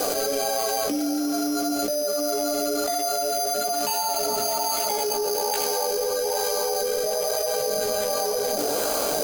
Horror Music
Genre: Who knows.
Track: 71/100
Emotional washed pads.